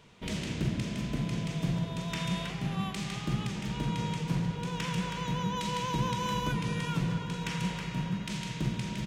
Tribal-continue
For this sample, i use NI Kontakt and many instruments for him...This sample i use in my production for our game projects. Ready for loop. Recorded in Edison by Fruity Loops edited in SoundForge. Enjoy my best friends!
I realy will be glad if you will use it and found it fit for your projects!
jungle, nature, ambient, hollywood, loop, game-trailer, filp, apocalypse, creature